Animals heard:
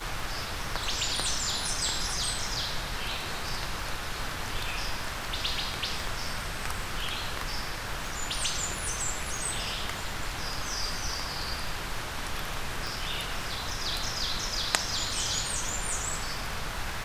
Blackburnian Warbler, Louisiana Waterthrush, Ovenbird, Red-eyed Vireo, Wood Thrush